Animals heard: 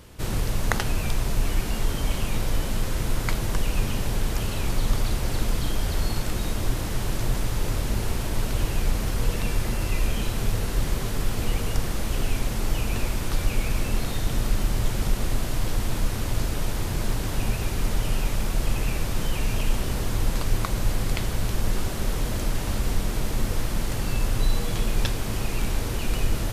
American Robin, Hermit Thrush, Mourning Dove, Ovenbird